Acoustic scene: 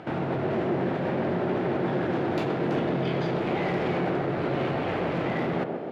elevator